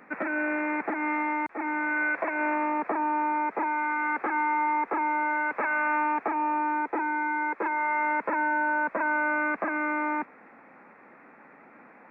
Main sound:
alarm